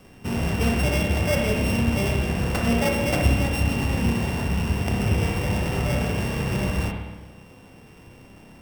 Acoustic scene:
subway